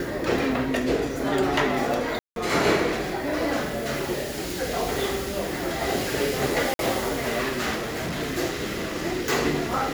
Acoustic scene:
crowded indoor